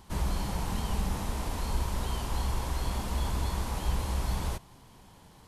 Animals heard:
American Goldfinch